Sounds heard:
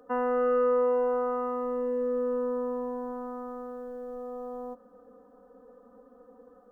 piano, keyboard (musical), musical instrument, music